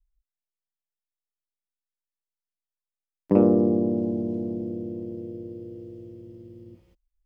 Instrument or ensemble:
electric guitar